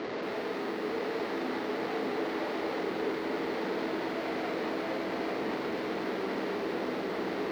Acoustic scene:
crowded indoor